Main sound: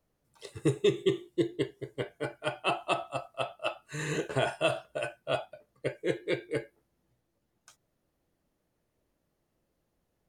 laughter